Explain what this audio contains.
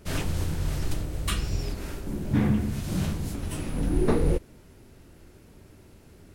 Old Lift Open Close travel down
An old lift door opening and closing and lift goes down 2 floors.